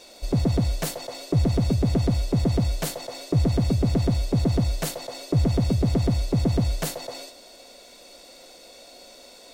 noisy dubstep loop
just a short drum loop :)
drum, 120bpm, drums, dubstep, loop, synthesizer